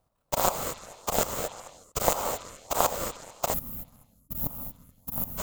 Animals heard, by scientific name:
Ephippiger diurnus